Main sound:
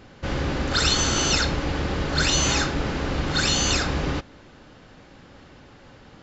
slide rail